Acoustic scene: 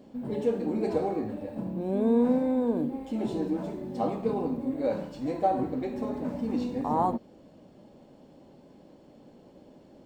cafe